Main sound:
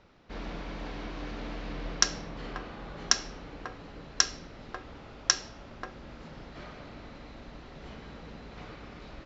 valve